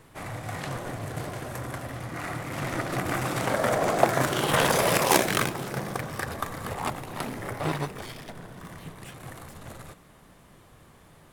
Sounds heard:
skateboard, vehicle